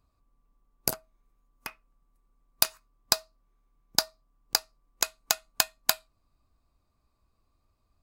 Light metal impacts, almost plastic sounding.